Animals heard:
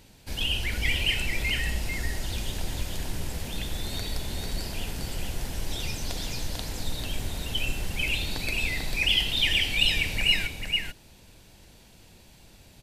Chestnut-sided Warbler, Hermit Thrush, Red-eyed Vireo, Rose-breasted Grosbeak